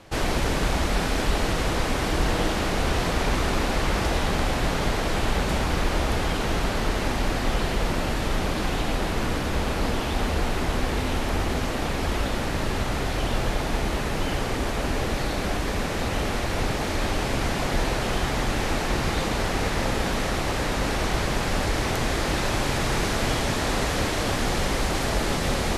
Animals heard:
Red-eyed Vireo